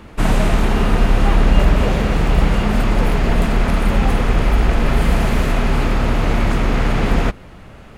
Gower Street entrance - UCL (University College London)
Field recording at UCL's main entrance on Gower Street. Recorded 4 December, 2012 in stereo on Zoom H4N with windscreen.
academic, bustle, feet, noise, Gower-Street, London, University-College-London, academia, street, bus, traffic, field-recording, UCL